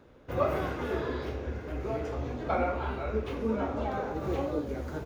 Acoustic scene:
restaurant